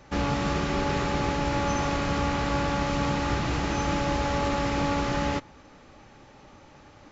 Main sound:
fan